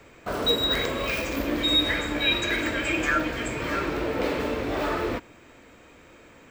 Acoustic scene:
subway station